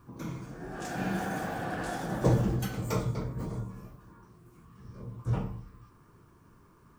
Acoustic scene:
elevator